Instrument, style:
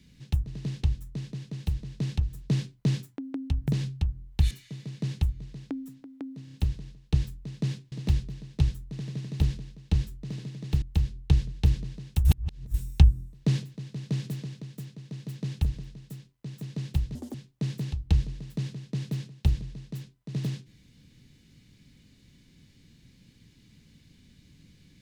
drum kit, rock